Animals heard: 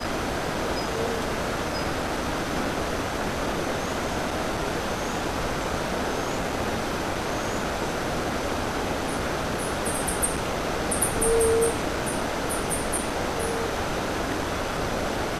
Buff-throated Saltator, White-tipped Dove, unidentified bird